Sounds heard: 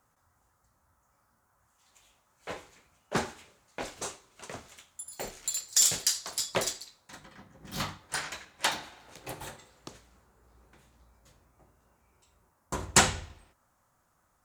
door open close, footsteps, keychain